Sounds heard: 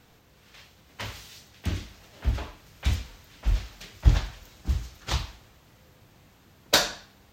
footsteps, light switch